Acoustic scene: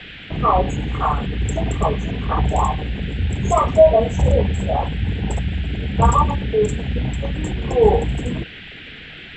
subway